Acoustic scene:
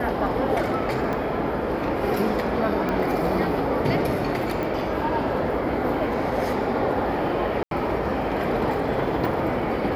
crowded indoor